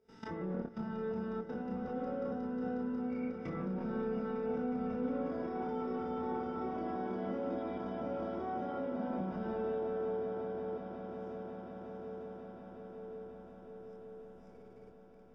Test sound for "Audio Signal Processing for Music Applications" class.
Guitar: Guild AD-3
Recording device: Galaxy Nexus 2 (I9250) internal microphone.
Recording date: November 23, 2014